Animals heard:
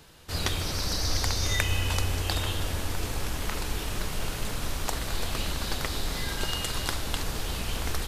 Black-throated Blue Warbler, Ovenbird, Red-eyed Vireo, Wood Thrush